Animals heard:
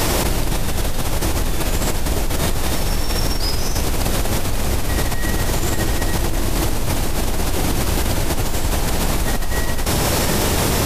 Black-throated Green Warbler, Blue Jay, Cedar Waxwing